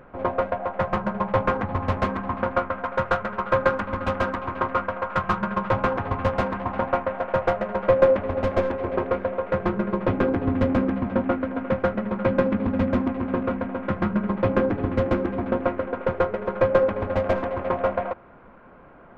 Synth Loop 36 4 - (110 BPM)
This sound or sounds was created through the help of VST's, time shifting, parametric EQ, cutting, sampling, layering and many other methods of sound manipulation.
dub, electro, production, cool, Loop, sample, samples, music, smp, studio, dubstep, Synth, bass, fl